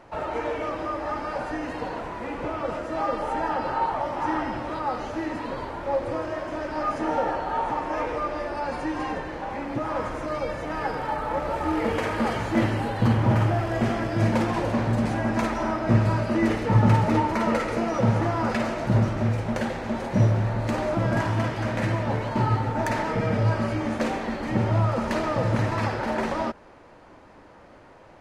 2015 04 21 Manifestation Sans Papiers Bd Magenta fenêtre rue
Manifestation de sans-papiers à Paris, Bd Magenta, le 21 mars 2015, 17h, pris depuis une fenêtre donnant sur le boulevard au 6ème étage.
Demonstration in Paris, France, Bd Magenta, near Gare du Nord. Recorded with Edirol R-09HR from a window located at the 7th floor over the boulevard.
ambience, demonstration, field-recording, france, paris, people, protest, sans-papiers, street